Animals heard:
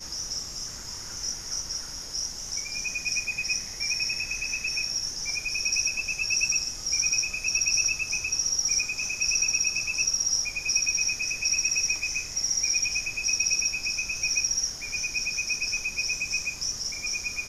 Great Antshrike, Screaming Piha, Thrush-like Wren